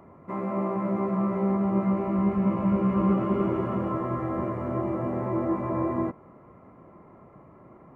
Guitar and percussion slowed down and reversed, with added a very tiny amount of echo, reverb, and a slow phaser. Then stretched and and stretched again. All the processing was done using Audacity (v.2.3.3).
The effect is a relaxing, heavenly ambience that sounds like it has some choral background element.
It would be interesting to see what you can make of it.
ambience, ambient, atmos, atmosphere, heavenly, sci-fi, sound-design, soundscape